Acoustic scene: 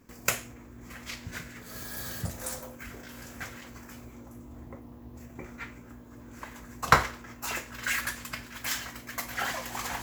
kitchen